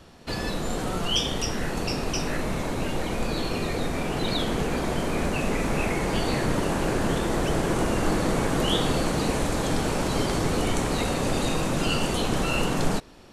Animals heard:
Hawaii Akepa, Iiwi